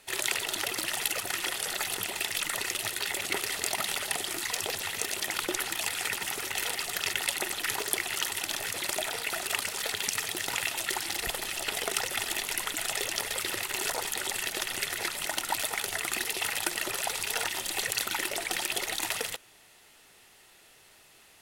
111026-001 fountain sankenbach valley
Water streaming out of a small fountain and falling into a basin. Sankenbach valley near Baiersbronn, Black Forest region, Germany. Zoom H4n.